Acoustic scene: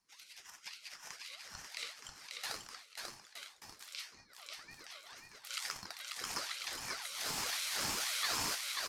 restroom